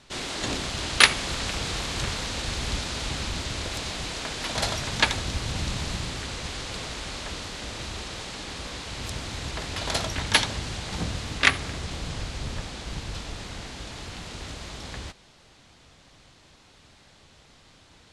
Padlocked Gate on Stormy Night
This is the sound of large wooden gates padlocked together with a chain, shifting about in the strong wind.
Dragged, Padlock, Weather, Wooden-gate